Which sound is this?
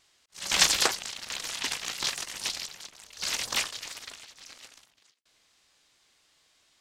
zombie eating lukewarm guts
This is a recording of a zombie slurping up the guts of a victim killed a few moments ago.
zombie, ripping